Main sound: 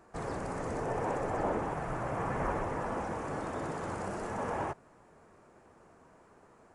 airplane